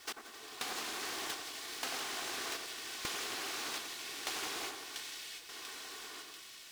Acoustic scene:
park